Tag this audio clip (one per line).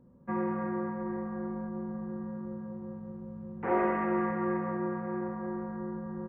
Field-recording
Gothic
Germany
Church-bells